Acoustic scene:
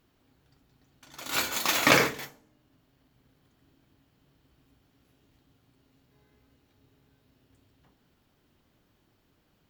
kitchen